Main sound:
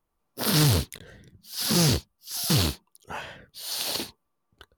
sniff